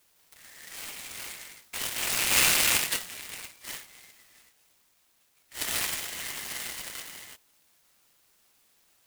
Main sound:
sigh